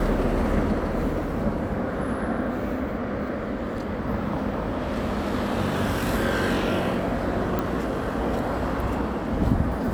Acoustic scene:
residential area